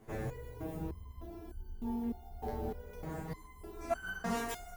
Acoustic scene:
elevator